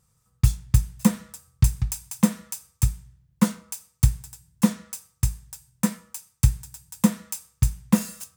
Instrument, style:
drum kit, rock